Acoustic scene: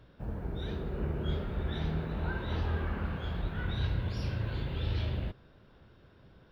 residential area